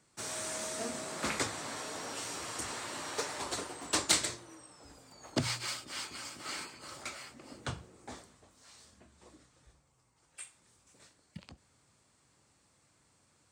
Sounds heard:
footsteps, vacuum cleaner